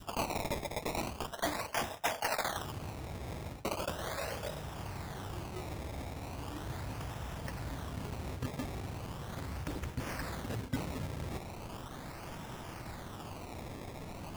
SonicSnaps-IDES-FR-toytruck
A plastic toy truck is rolled on the ground and on a wooden children's climbing frame.
France, IDES, Paris, toy, truck